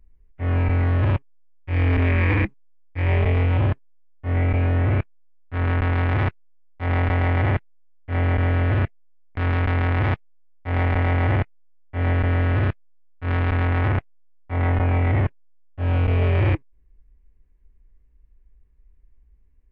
a lo fi alien beacon style drone / effect.